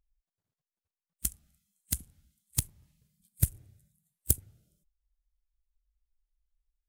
Short clip of fidget ring edited to sound like a lighter being flicked.